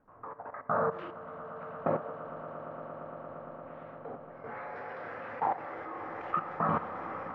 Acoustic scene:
restroom